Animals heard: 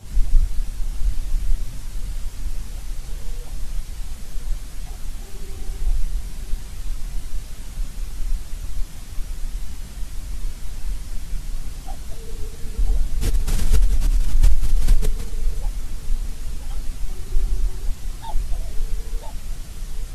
Hawaiian Petrel